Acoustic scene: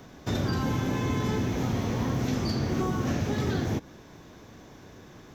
crowded indoor